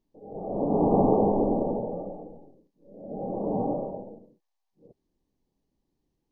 Diver breath01
Sound of a diver breathing. Made on a Waldorf Q rack.
breath, breathing, diver, diving, synthesizer, underwater, waldorf